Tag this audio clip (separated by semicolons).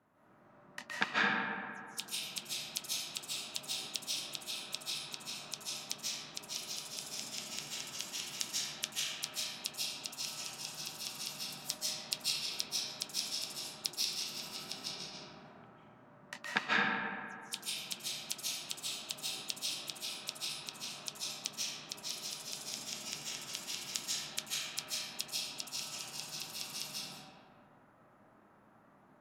Scissor; Snipping; MacBook